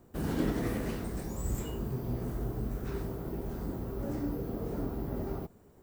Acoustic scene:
elevator